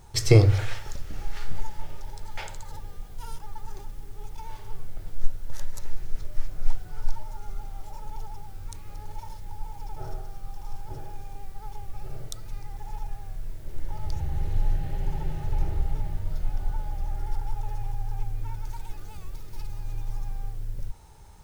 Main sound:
mosquito